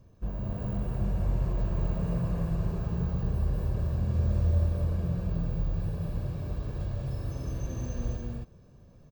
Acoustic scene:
bus